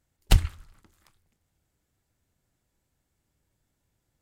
Impact with gore 8
Some gruesome squelches, heavy impacts and random bits of foley that have been lying around.